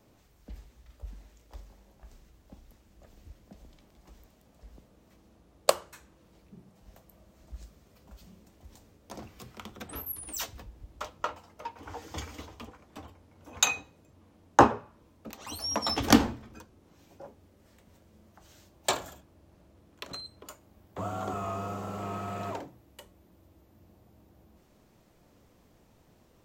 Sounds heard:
coffee machine, cutlery dishes, footsteps, light switch